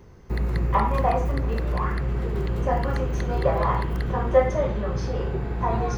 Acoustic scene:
subway